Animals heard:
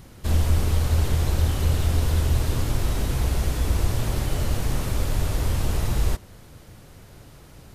Ovenbird